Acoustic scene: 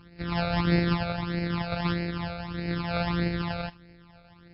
cafe